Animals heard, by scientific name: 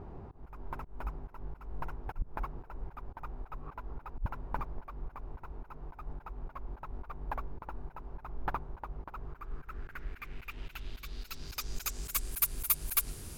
Platycleis intermedia